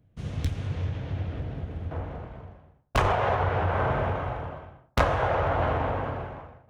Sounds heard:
gunshot and gunfire, explosion